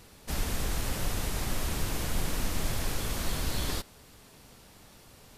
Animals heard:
Ovenbird